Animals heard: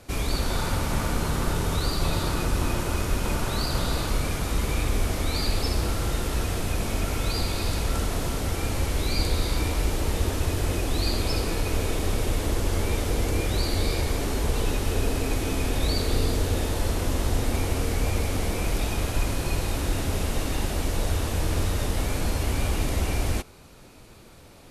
Eastern Phoebe